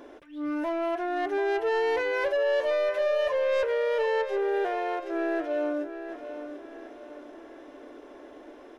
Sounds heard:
wind instrument and woodwind instrument, musical instrument, music